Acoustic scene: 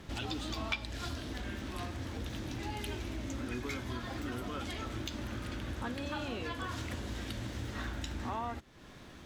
crowded indoor